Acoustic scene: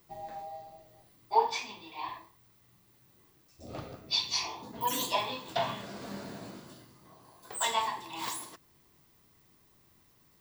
elevator